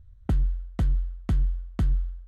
Kick Loop 4
Big room kick drum with a touch of noise.
[BPM 120]
[Root: F1 - 43.65hz]